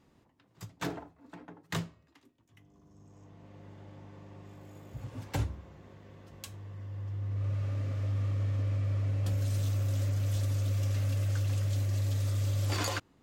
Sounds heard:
cutlery dishes, microwave, running water